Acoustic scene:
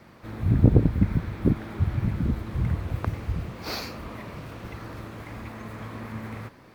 residential area